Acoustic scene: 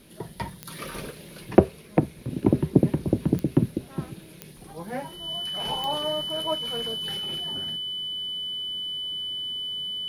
kitchen